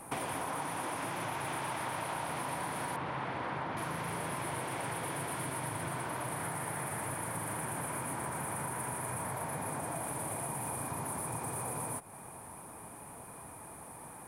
Cricket at the road
Recording of the Prague ambiance in the evening.
Recorded at night in august, on the Prague periphery. Crickets, cars, trams, sirens.
Recroded with Sony stereo mic on HI-MD.
praha, night, evening, city, amb, prague, cricket